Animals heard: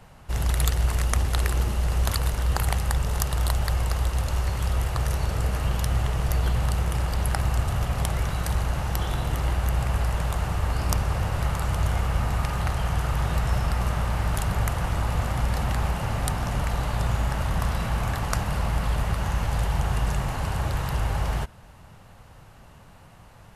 Gray Catbird